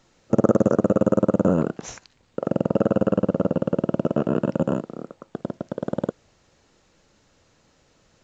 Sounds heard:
growling, dog, domestic animals and pets, animal